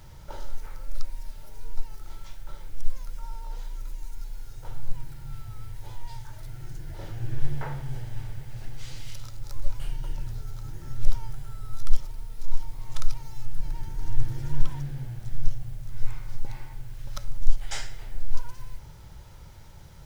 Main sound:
mosquito